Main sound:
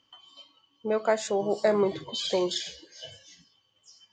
throat clearing